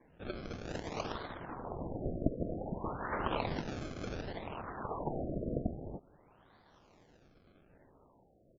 Pienet aallot rantaan, liplatus / Small waves on a sandy beach, nearby lap of waves
Pienet laineet lyövät hiekkarantaan, liplatusta. Lähiääni.
Paikka/Place: Norja / Norway / Olderdalen
Aika/Date: 10.05.1979
Field-Recording, Finland, Finnish-Broadcasting-Company, Lapping, Luonto, Nature, Ranta, Shore, Soundfx, Suomi, Tehosteet, Vesi, Water, Yle, Yleisradio